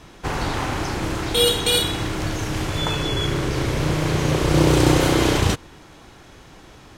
Thailand traffic medium busy cu town street with occasional bg voices slight echo